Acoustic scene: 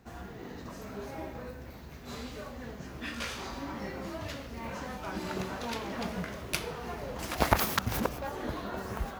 crowded indoor